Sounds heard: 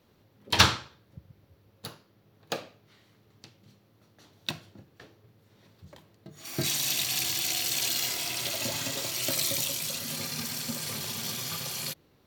door open close, light switch, running water